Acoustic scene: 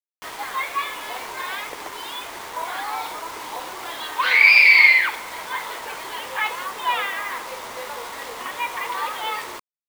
park